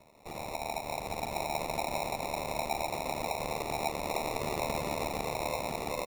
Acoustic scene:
street